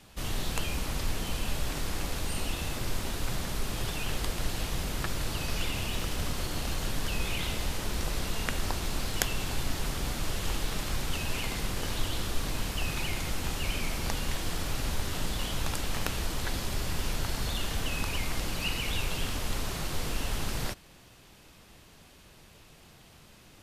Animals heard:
American Robin, Black-throated Green Warbler, Red-eyed Vireo